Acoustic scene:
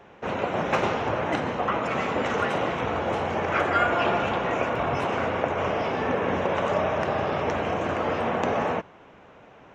subway station